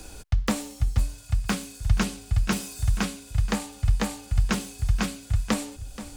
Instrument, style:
drum kit, rock